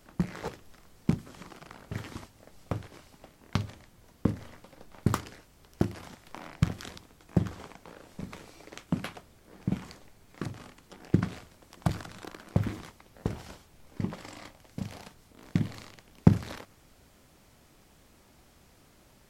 Walking on concrete: trekking boots. Recorded with a ZOOM H2 in a basement of a house, normalized with Audacity.